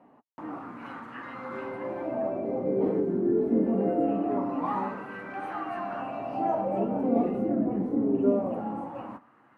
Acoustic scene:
subway station